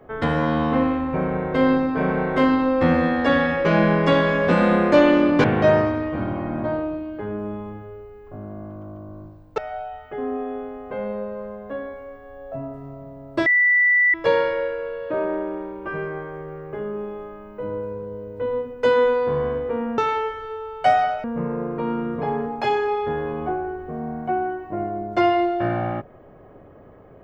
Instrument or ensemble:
solo piano